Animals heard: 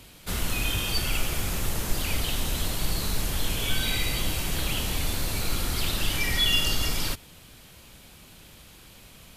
Eastern Wood pewee, Ovenbird, Pine Warbler, Red-eyed Vireo, Wood Thrush